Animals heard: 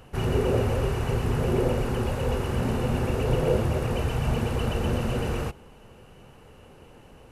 Northern Flicker